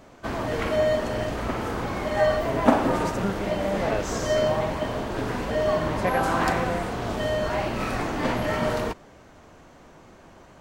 Ben Shewmaker - Walmart Ambience
Ambience in a busy walmart.